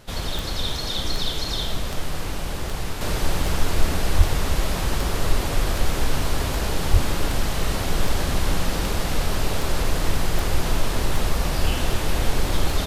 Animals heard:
Ovenbird, Red-eyed Vireo